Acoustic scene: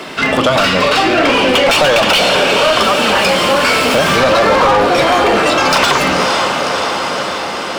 restaurant